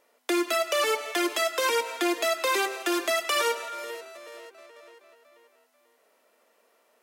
Trance Melody 135 BPM F Major (with effects tail)
This sound was created using a V-Synth GT and processed using third partie effects and processors.
135-BPM, Dance, EDM, Electric, F-Major, Melody, Music, Riff, Sample, Trance